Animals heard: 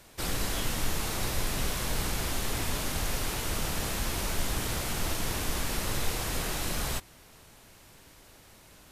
Golden-crowned Kinglet, Vesper Sparrow